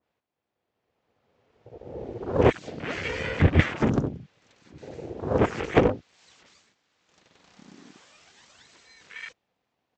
Eerie sounding ghost scratching noise
Scratch, Creaking, Squeak, Reverse, Eerie